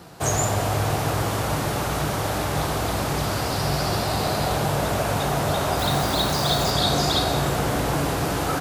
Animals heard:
Blackburnian Warbler, Ovenbird, Pine Warbler